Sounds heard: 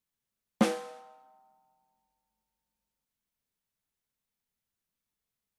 snare drum, drum, percussion, musical instrument, music